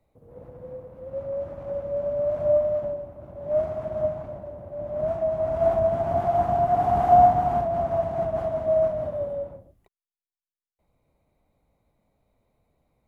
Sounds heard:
wind